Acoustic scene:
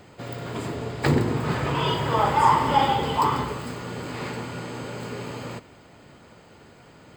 subway